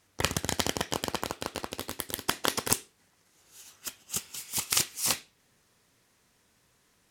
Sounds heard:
domestic sounds and home sounds